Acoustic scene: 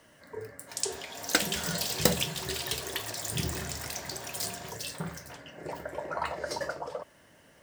restroom